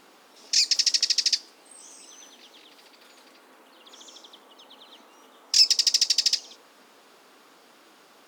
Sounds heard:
bird, wild animals, animal